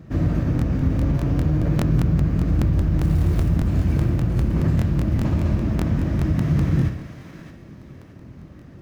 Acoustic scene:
bus